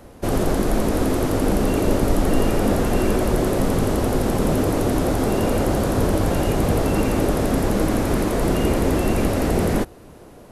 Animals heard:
Tufted Titmouse